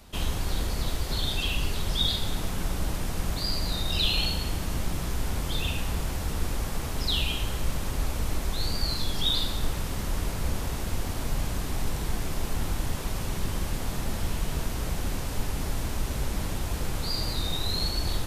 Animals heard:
Black-throated Green Warbler, Blue-headed Vireo, Eastern Wood pewee, Ovenbird, Red-eyed Vireo